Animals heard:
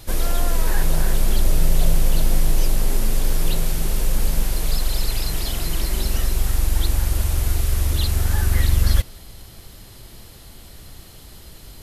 Erckel's Francolin, Hawaii Amakihi, House Finch